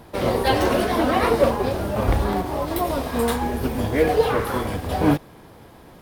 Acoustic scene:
crowded indoor